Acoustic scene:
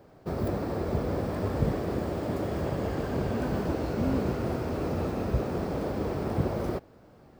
park